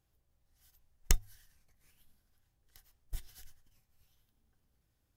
crowbar grab skin slide
crowbar, grab, skin, slide